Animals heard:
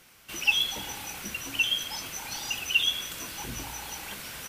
Ring-necked Dove